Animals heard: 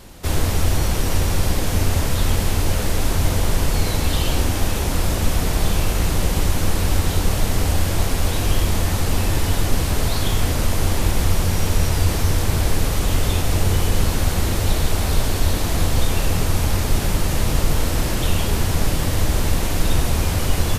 Black-throated Blue Warbler, Black-throated Green Warbler, Red-eyed Vireo